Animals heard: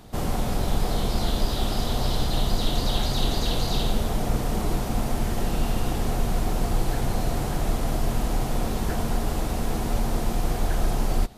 Black-throated Green Warbler, Ovenbird, Red-winged Blackbird